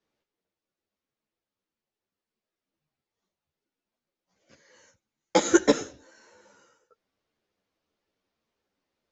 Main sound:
cough